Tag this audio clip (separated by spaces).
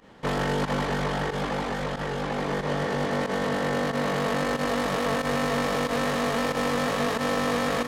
White-Noise Noise alien-sound-effects Future fx Futuristic Guitar-Pedals Sound-Effects Alien effects